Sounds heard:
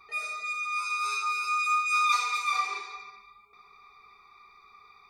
squeak